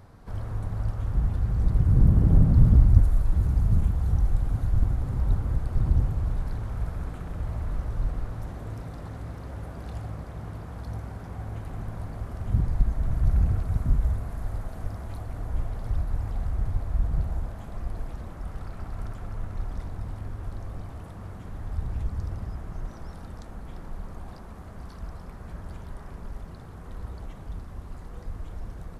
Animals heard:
Downy Woodpecker